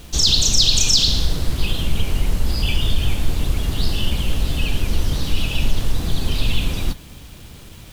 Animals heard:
Ovenbird, Red-eyed Vireo